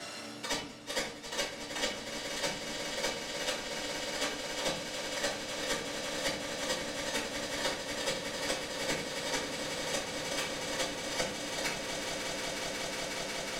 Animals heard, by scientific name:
Antaxius spinibrachius